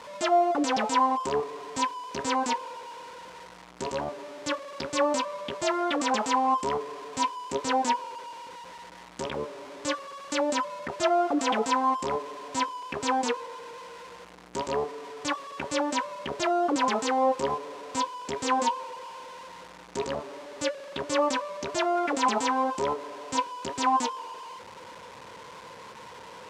Funky loop bit